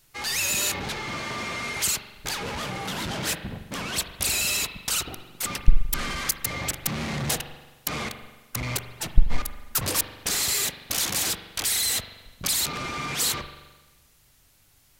Tape noises - sqiggles, slowing down, speeding up, pausing
Tape noises created by speeding up and slowing down cassette tapes and manipulating the pause button.
mechanical, noise, music, tape